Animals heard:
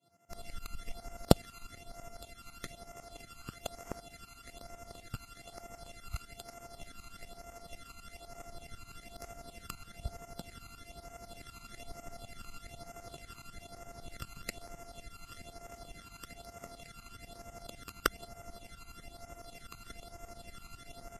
Eurasian Skylark